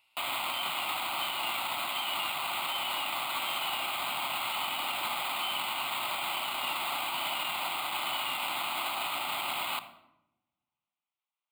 lost maples baby eagle
bird, birds, crying, eagle, field-recording, forest, hiking, hill-country, nature, outdoors, squawking, texas, wildlife